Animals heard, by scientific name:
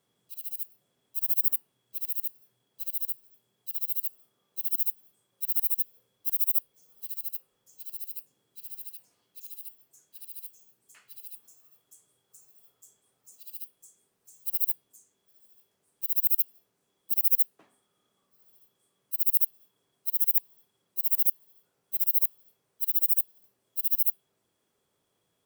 Platycleis intermedia